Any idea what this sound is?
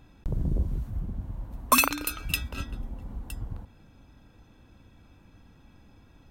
Dropping Water Bottle
Dropping a ceramic water bottle onto the ground